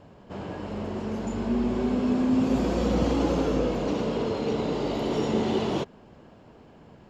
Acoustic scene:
street